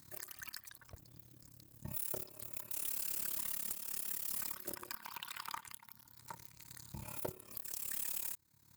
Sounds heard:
sink (filling or washing), water tap and faucet, domestic sounds and home sounds